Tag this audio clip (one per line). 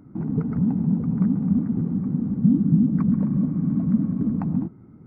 aquatic
fish
submarine
under
under-water
water